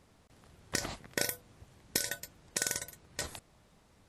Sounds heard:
fart